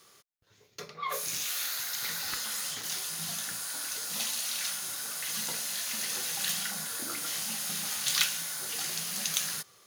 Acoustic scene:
restroom